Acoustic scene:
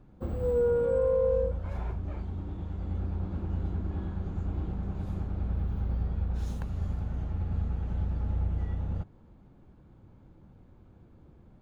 bus